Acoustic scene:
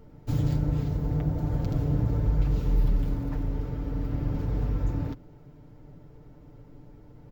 bus